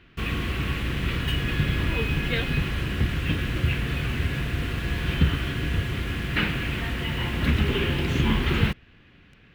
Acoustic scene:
subway